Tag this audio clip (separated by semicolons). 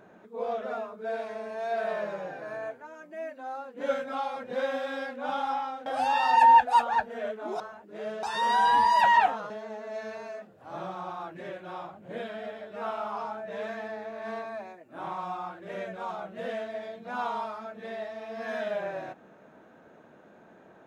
amazon; brasil; brazil; caiapo; chant; field-recording; indian; indio; kayapo; male-voices; music; native-indian; rainforest; ritual; tribal; tribe; tribo; voice; warrior